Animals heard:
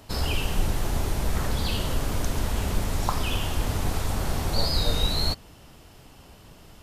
Eastern Wood pewee, Red-eyed Vireo